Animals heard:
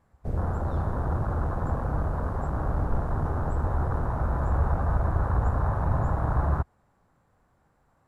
Black-capped Chickadee, Northern Flicker